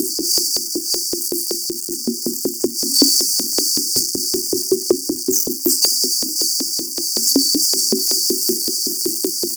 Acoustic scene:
elevator